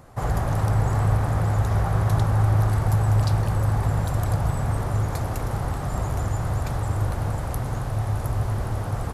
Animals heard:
Golden-crowned Kinglet